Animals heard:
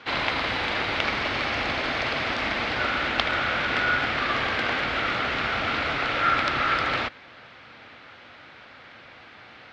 American Crow, Red Squirrel